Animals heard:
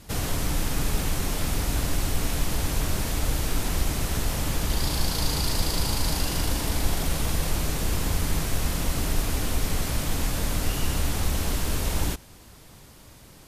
Red Squirrel